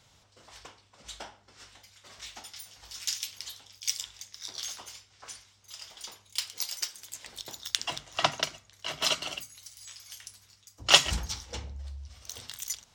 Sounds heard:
door open close, footsteps, keychain